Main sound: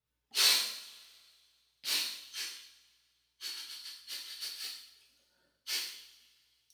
sniff